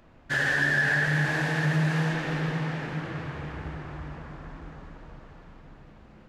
Car - Start fast in underground parking
A car starts fast in an underground parking - tires screeching - interior recording - Mono.
interior, start, tire, car